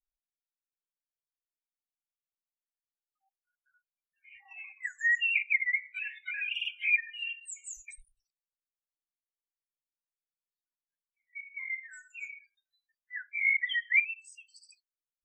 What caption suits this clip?
recording of blackbird song on my sony minidisc MZ RH910 in July of 2009 in the local park. I think it is mainly blackbirds giving it loads here. I cleaned up the surrounding intrusive ambiance a little too hard in this case, hence a strange burbling noticable instead of sounds of passing planes, noisy people- argh!